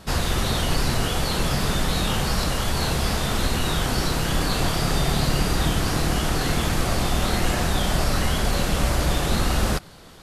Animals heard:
Rufous-breasted Wren